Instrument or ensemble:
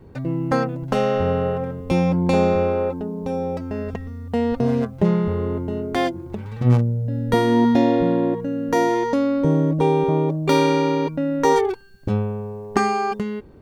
acoustic guitar